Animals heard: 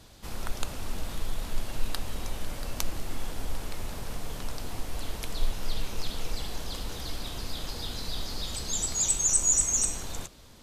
Black-and-white Warbler, Ovenbird, Unknown, Veery